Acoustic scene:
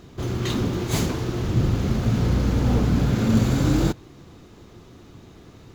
bus